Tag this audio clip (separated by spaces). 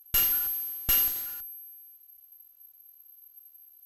hits hammertone drums a oneshot beatz than higher glitch distorted 505 bent circuit